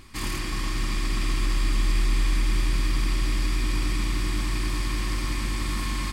Rewinding the tape in the VCR it slows down when it gets close to the end of the tape before stopping.Recorded with the built in mics on my Zoom H4 inside the tape door.
drone, motor, rewind, tape, transport, vcr, whir